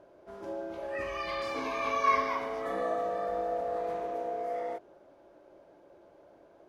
The break bell in the school
Germany, Essen, bell, school